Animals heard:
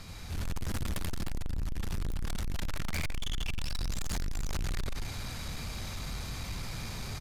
Ovenbird, Swainson's Thrush